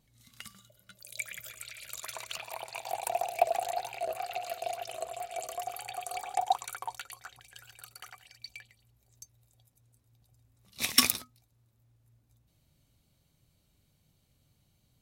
Continuous pour into empty glass, ice hitting metal